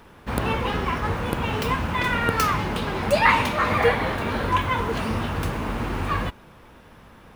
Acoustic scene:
park